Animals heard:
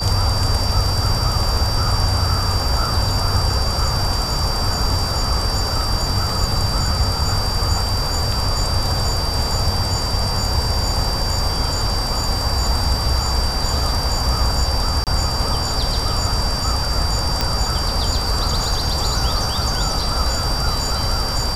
American Crow, American Goldfinch